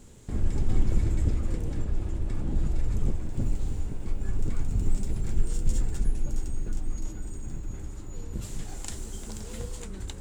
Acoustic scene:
bus